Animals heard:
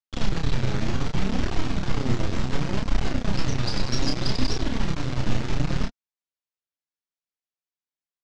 Common Yellowthroat, Golden-crowned Kinglet, Hermit Thrush